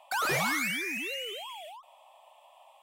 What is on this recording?
SFX Powerup 32
8-bit retro chipsound chip 8bit chiptune powerup video-game
8-bit, chipsound